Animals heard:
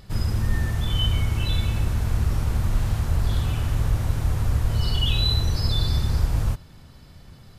Hermit Thrush, Red-eyed Vireo